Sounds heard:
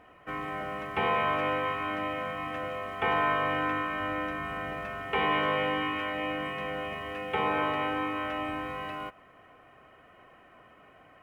clock, mechanisms